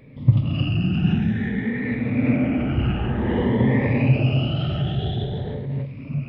FTZ GC 107 SS08
Intended for game creation: sounds of bigger and smaller spaceships and other noises very common in airless space.
How I made them:
Rubbing different things on different surfaces in front of 2 x AKG C1000S, then processing them with the free Kjearhus plugins and some guitaramp simulators.
Warp, Warpdrive, Phaser, Spaceship, Outer, Space, Game-Creation